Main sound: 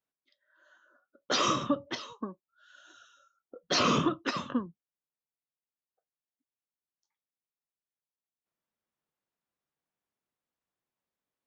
cough